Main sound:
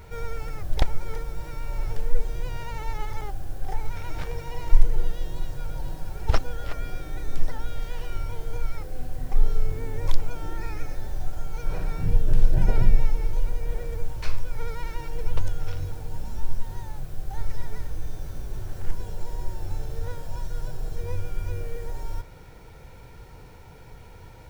mosquito